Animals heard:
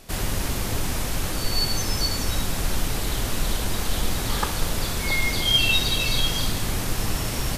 Black-throated Green Warbler, Hermit Thrush, Ovenbird